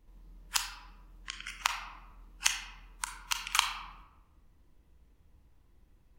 Cable Connection
Plugging in a cable.